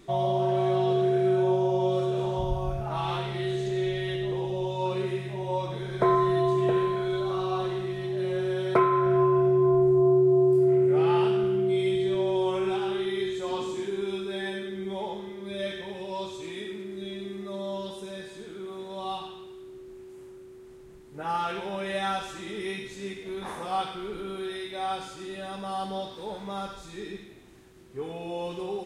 Chion-in Temple, Kyoto
Religious services at the ancient Chion-in temple of Jodo-shu (Pure Land Sect) Buddhism, Kyoto, Japan